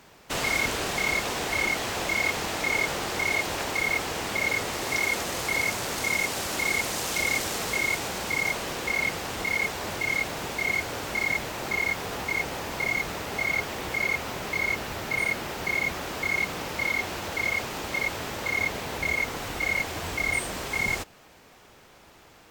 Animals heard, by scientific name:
Oecanthus fultoni